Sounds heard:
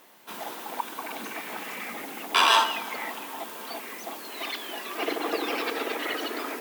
fowl, livestock and farm animals and working animals, animal